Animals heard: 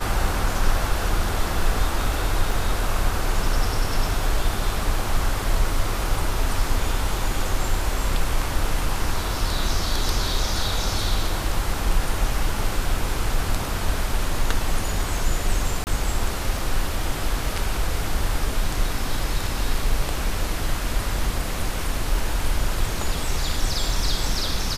Black-capped Chickadee, Blackburnian Warbler, Ovenbird, Red-breasted Nuthatch